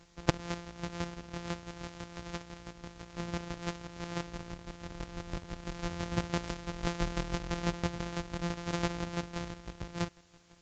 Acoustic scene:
elevator